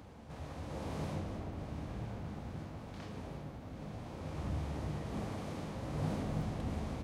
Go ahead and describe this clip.
Wind blowing gusting through french castle tower
High winds blowing through a turret at the top of a castle.
Recorded from the top turret of the Citadel at Sisteron France
air, Astbury, blow, blowing, blowing-wind, breeze, castle-turret-wind, draft, France, gale, gust, gusts, howling, mistral, nature, storm, strong, trees, wafting, weather, wind, windy, zephyr